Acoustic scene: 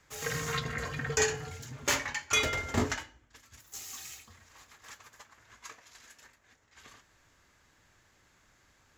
kitchen